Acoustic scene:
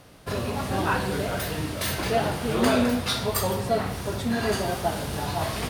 restaurant